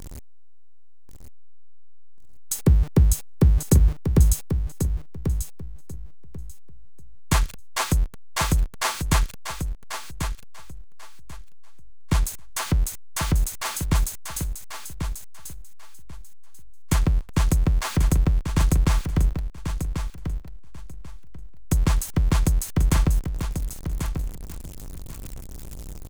Martín Palmezano Ejercicio 9
clase, ejercicio